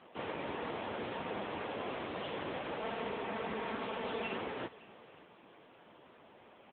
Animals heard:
Red-eyed Vireo